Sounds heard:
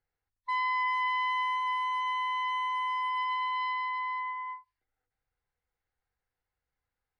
wind instrument and woodwind instrument, musical instrument, music